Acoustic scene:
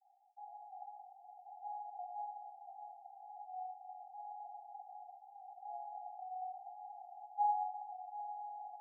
crowded indoor